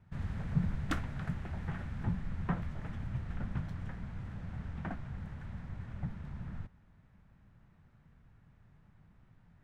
ohio storm
A short and strong thunderstorm passed over where I was staying. I stood on the porch and recorded it. The banging you hear is from large nuts falling on the roof from the wind.Recorded with the Zoom H4 on-board mics.
stereo, field-recording, rain, thunder, bang, wind, storm, geotagged, h4